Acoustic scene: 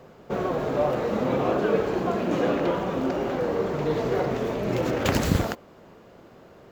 crowded indoor